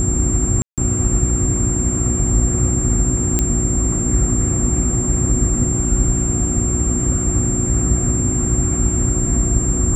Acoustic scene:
car